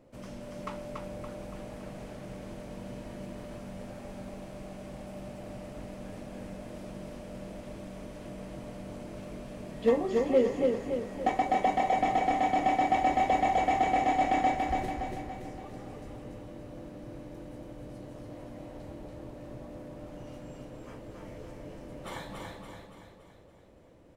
singapore-mrt2
Sounds captured from inside the purple line:
Includes:
Doors opening and closing. Train moving.
Announcements:
Dhoby Ghaut Station (+mandarin)
Please mind the gap (4 languages)
Doors closing
Next Station Clarke Quay
Please do not eat or drink on the railway premises, thankyou (four languages: English, Mandarin, Malay, Tamil)
Outram Park Station in Mandarin
bell, chinese, clarke-quay, dhoby-ghaut, ding-dong, doors-closing, english, indian, malay, mandarin, mrt, outram-park, singapore, tamil, train